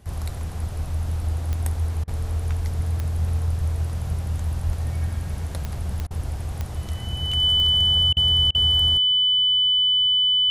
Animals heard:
Wood Thrush